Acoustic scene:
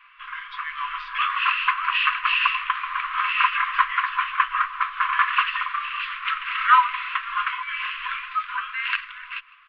crowded indoor